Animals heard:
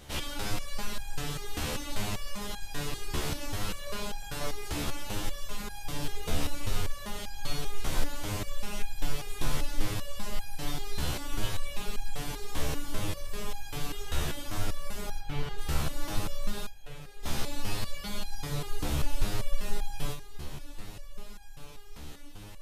American Crow, Eastern Wood pewee, Ovenbird, Red-eyed Vireo